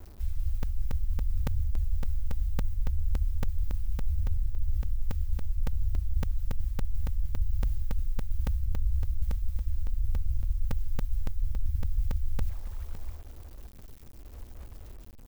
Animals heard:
Eastern Wood pewee, Veery